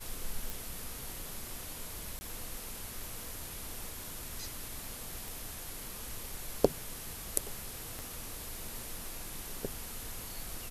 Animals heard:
Eurasian Skylark, Hawaii Amakihi